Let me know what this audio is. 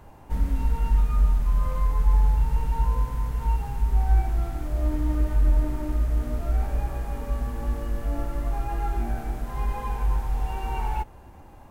0102 Restroom music
Ambience music in a public restroom. Fan in the background for some moments.
20120118
field-recording, korea, music, restroom, seoul